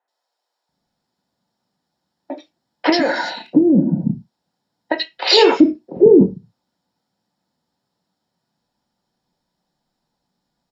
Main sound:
sneeze